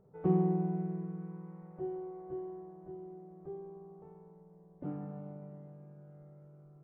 Ambient somber piano music.
Made using
• M-Audio Oxygen 61
• FL Studio
• Independence VST
I'm fine if you use this in a for-profit project, as long as you credit.